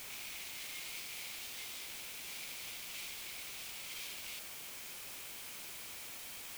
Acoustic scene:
subway station